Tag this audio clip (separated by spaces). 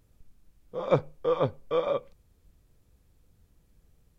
1 laughter odd